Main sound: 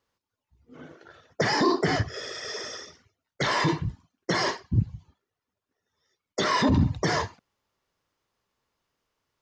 cough